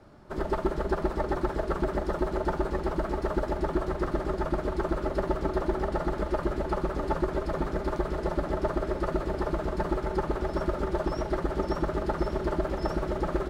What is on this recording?
Alster Ship
a good old Diesel engine of a good old Alster motor ship
motor, engine